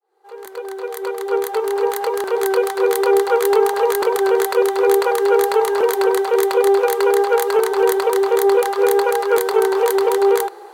5 hologram game
Hologram game for kids
hologram, s, sfx, future, science-fiction, game, sound